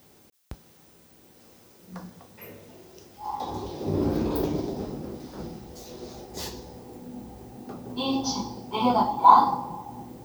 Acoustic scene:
elevator